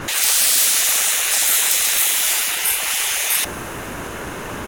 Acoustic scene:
residential area